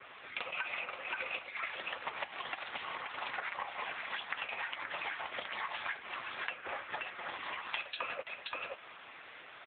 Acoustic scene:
kitchen